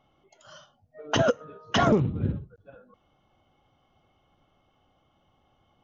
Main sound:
cough